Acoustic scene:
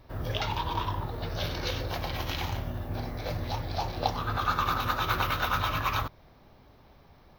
restroom